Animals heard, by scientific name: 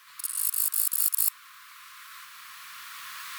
Bicolorana bicolor